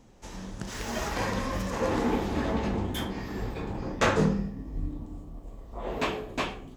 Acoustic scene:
elevator